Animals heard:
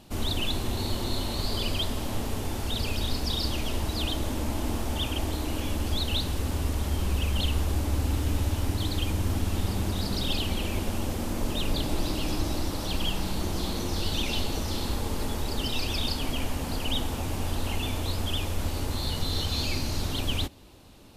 Black-throated Blue Warbler, Mourning Warbler, Ovenbird, Red-eyed Vireo